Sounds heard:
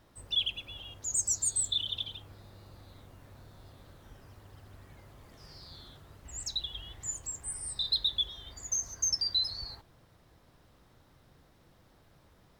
bird vocalization and bird call and bird song, bird, wild animals, animal